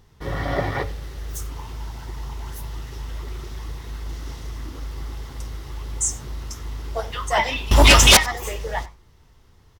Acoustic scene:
car